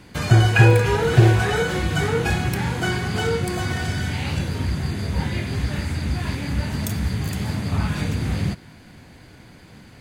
Streetmusic in front of a restaurant in Siem Reap / Cambodia,
also containing sounds of the restaurant (plates, glasses)
Date / Time: 2017, Jan. 02 / 21h58m